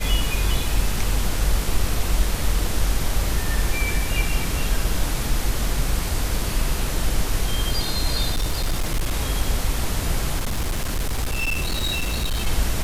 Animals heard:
Hermit Thrush